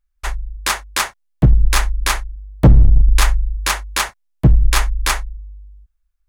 Grime Instrumental Intro
Only 6 seconds but hopefully i can produce a full 3 minute grime instrumental
Instrumental, Grime, Rap